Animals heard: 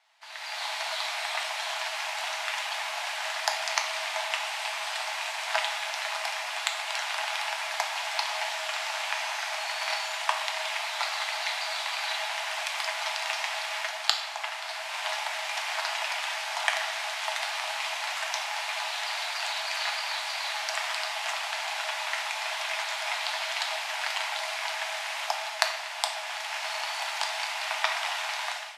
Black-throated Green Warbler, Ovenbird